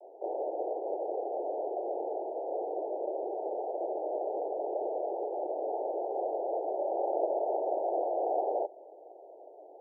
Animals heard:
Blackburnian Warbler